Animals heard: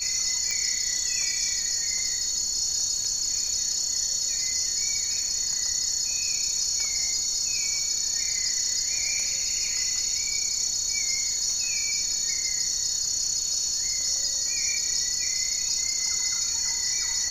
Goeldi's Antbird, Gray-fronted Dove, Hauxwell's Thrush, Plumbeous Antbird, Rufous-fronted Antthrush, Thrush-like Wren